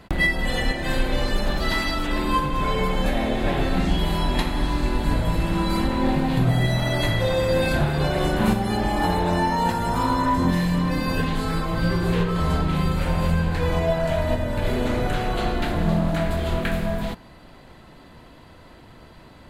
Westminster - Busker in station
london, department, ambiance, field-recording, ambience, store, binaural